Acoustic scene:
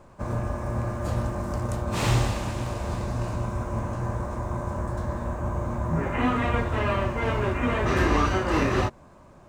subway